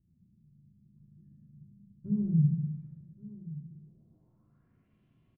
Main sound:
sigh